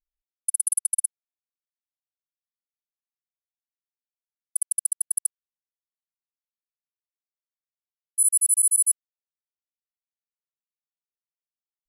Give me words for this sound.
UI sounds pt1
A sound inspired from some technological/science fictional UI interface.
Sounds are created using SuperCollider programming language and FM technique.